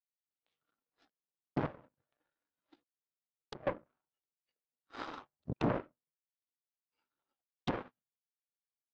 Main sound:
cough